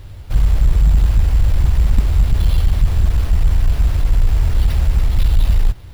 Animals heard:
Red-eyed Vireo